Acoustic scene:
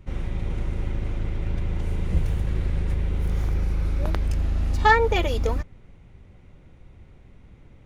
car